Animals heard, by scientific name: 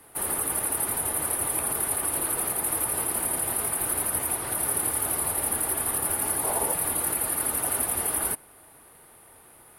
Tettigonia viridissima